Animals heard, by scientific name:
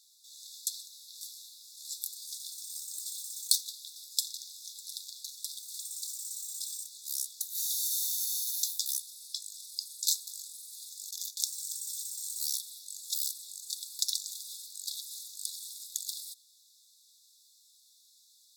Arcyptera fusca